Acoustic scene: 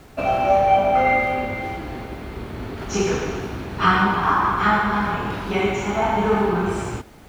subway station